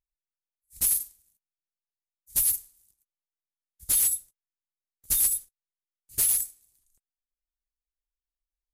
drop bag of coins